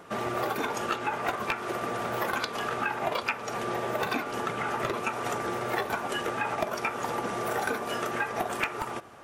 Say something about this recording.
dish-washer-00
Dish washer in operation
dish, washer, cleaning